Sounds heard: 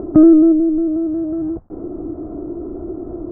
guitar, plucked string instrument, musical instrument, music